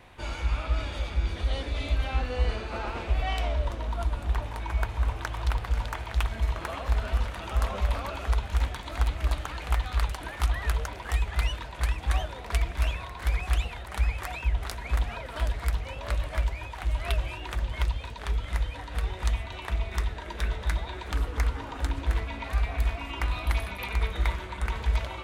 Cueca interpretada por Los Tres.